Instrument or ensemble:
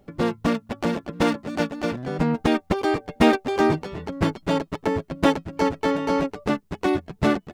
acoustic guitar